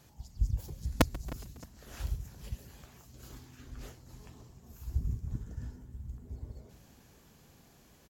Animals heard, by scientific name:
Gomphocerus sibiricus